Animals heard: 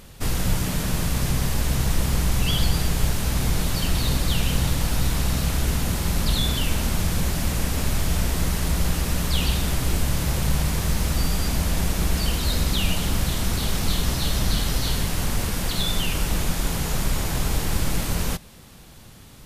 Black-throated Green Warbler, Blue-headed Vireo, Golden-crowned Kinglet, Ovenbird